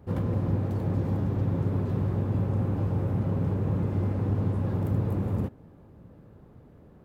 Ambient flight airlines airport
airport, flight